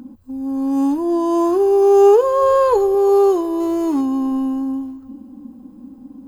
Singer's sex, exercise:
female, arpeggios